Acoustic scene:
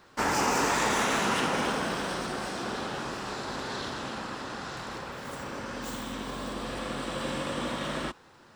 street